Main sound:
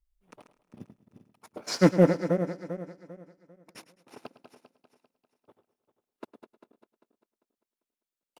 laughter